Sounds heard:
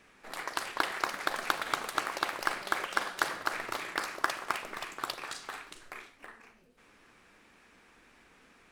applause, human group actions